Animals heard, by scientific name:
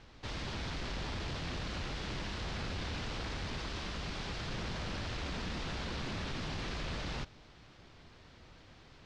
Modestana ebneri